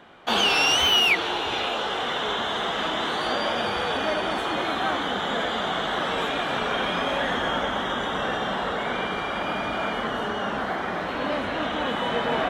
The sound of whistles during a football match in a stadium.